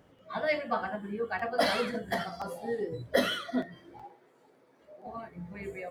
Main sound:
cough